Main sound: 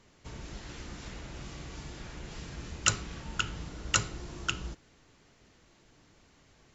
valve